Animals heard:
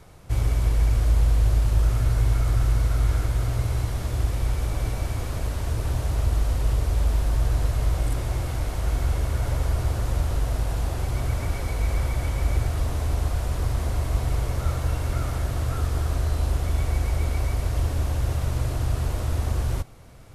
American Crow, White-breasted Nuthatch